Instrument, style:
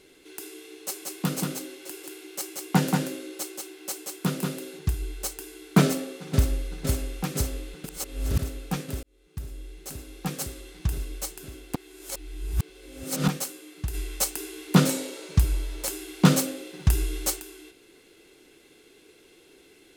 drum kit, jazz